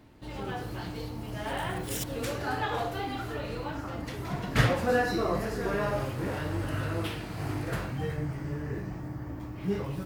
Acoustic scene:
crowded indoor